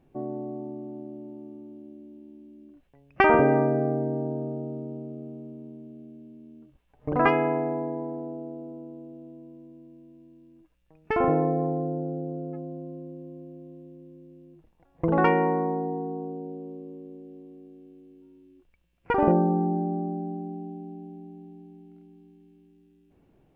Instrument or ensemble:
electric guitar